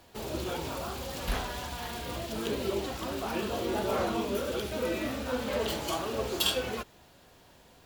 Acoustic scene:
restaurant